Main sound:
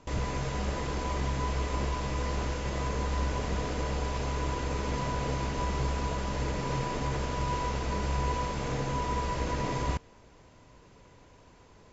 fan